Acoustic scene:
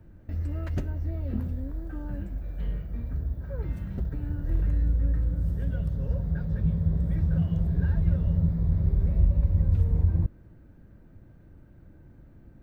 car